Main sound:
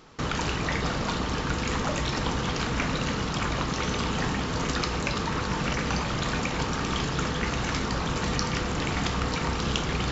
pump